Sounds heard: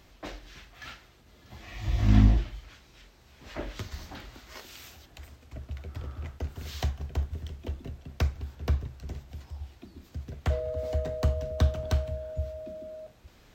bell ringing, footsteps, keyboard typing